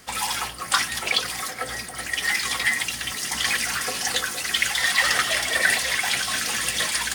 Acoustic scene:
kitchen